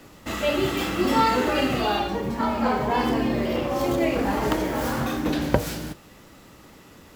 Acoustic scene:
cafe